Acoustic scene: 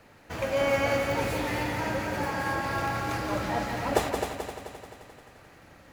crowded indoor